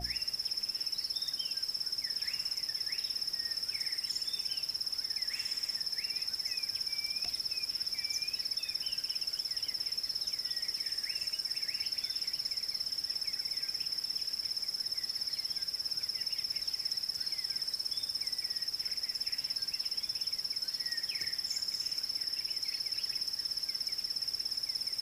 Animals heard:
Klaas's Cuckoo